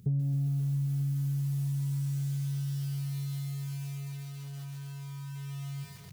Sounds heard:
bass guitar, guitar, plucked string instrument, musical instrument, music